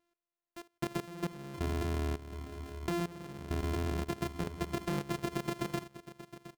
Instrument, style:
drum kit, rock